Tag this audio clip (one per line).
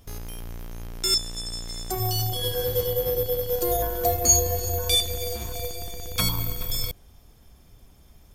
cinema
melody
glitch
idm
soundscape